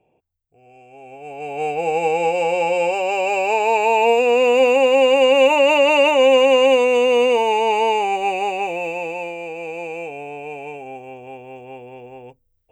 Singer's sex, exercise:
male, scales